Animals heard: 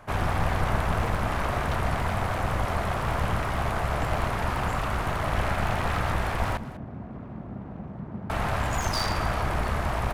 Red-winged Blackbird